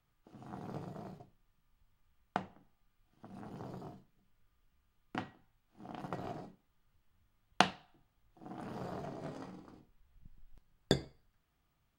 Glass On Bar
Sound of a pint glass sliding down a bar